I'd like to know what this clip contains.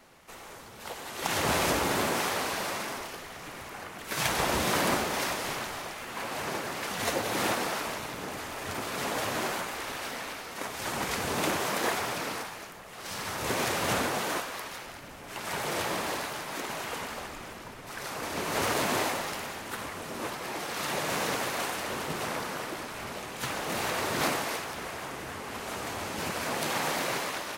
Waves recorded using Zoom H6